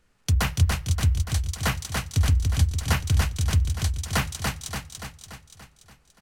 duppyRnB01 96bpm
slow bouncy RnB style beat with claps.
break, breakbeat, loop, beat, rnb, 96bpm, slow, funk, drum